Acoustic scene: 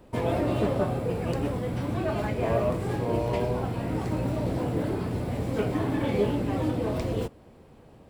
crowded indoor